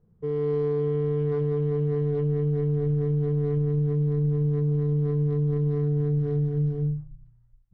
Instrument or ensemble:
tenor saxophone